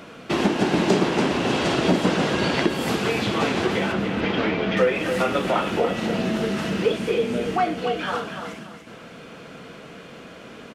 London Underground- tube trains arriving and departing
Busy recording of an above ground tube station. It's still busy even at 9pm on weeknight. Lots of different trains arriving and departing Wembley Park station in NW London. Ends with me boarding a Metropolitan line train to ?Aldgate? (too long ago can't remember). Recorded 18th Feb 2015 with 4th-gen iPod touch. Edited with Audacity.